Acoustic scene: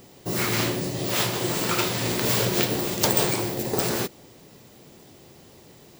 elevator